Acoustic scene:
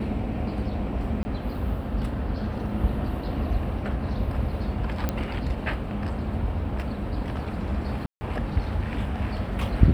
residential area